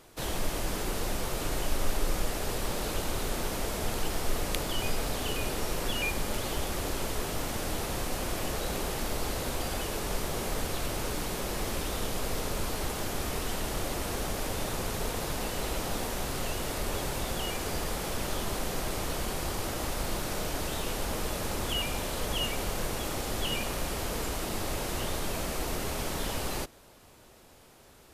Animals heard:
American Robin, Pacific-slope Flycatcher